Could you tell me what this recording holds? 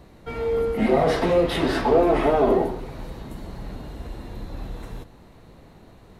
airport ambient sound
ambient sound at São Paulo airport, Brazil
airport, call, flight, sound